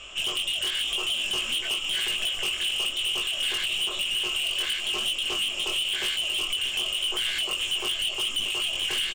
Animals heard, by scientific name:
Boana bischoffi, Boana faber, Leptodactylus latrans, Physalaemus cuvieri, Scinax perereca